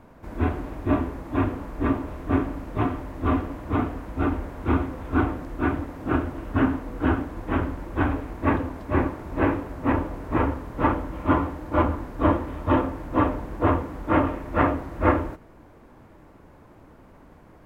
Höyryveturi kulkee kaukana puuskuttaen. Lopussa pysähdys kiskot vinkuen. Ulko.
Paikka/Place: Suomi / Finland / Karjaa
Aika/Date: 1990